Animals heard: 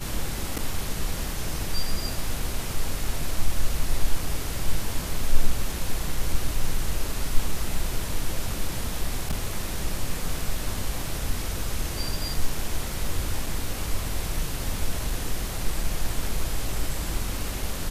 Black-throated Green Warbler